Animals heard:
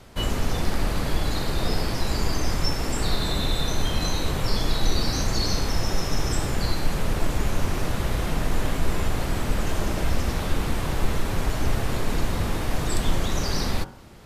Black-capped Chickadee, Golden-crowned Kinglet, Hermit Thrush, Magnolia Warbler, Pine Warbler, Winter Wren